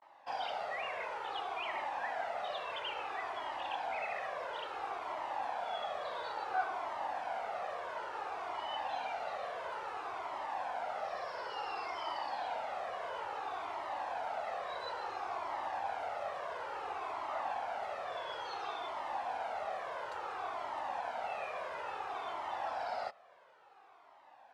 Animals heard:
Black-headed Grosbeak, Common Raven, Hermit Thrush, Orange-crowned Warbler